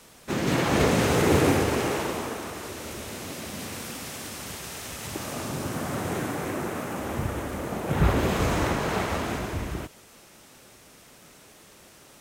Field recording of waves breaking on Felixstowe Beach in Suffolk, England. Recorded using a mono shotgun mic, external pre-amp and Zoom H4. Recorded close to the water to try and capture the spray from the waves. Wind shield was used but a little bit of wind exists on the recording with a HPF used to minimise rumble. A little bit of stereo reverb has been added to give a bit of width to the mono recording.